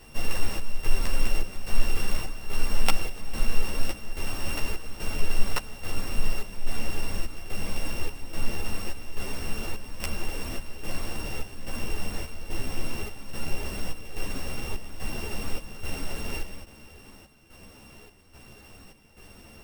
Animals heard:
Scarlet Tanager